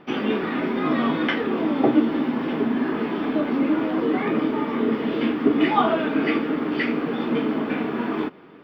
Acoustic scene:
park